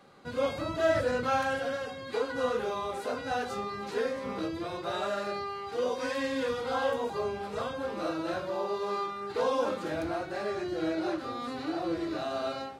Mongolian Welcoming Song, recorded Inner Mongolia.
Asia, Buryat, chorus, duu, ethno, folk, folklore, Genghis, ger, grassland, horse, inner, Khan, khuur, Mongol, Mongolia, Mongolian, morin, music, nomad, Oirat, singing, song, steppe, traditional, urtyn, welcome, yurt